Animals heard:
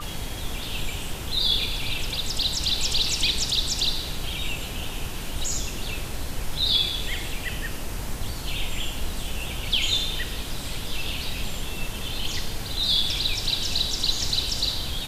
American Robin, Blue-headed Vireo, Hermit Thrush, Ovenbird, Red-eyed Vireo, Unknown